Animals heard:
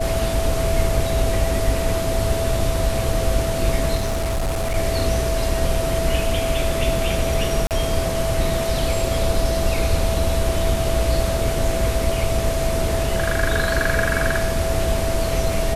Gray Catbird, Great Crested Flycatcher, unidentified bird